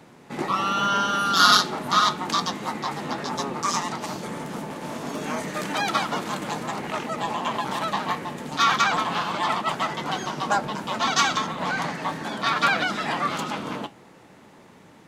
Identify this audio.
HYDE PARK SERPENTINE
A field recording of the Serpentine in Hyde Park, London, England. Recorded with a Zoom H6 and cleaning up in post with Izotope RX.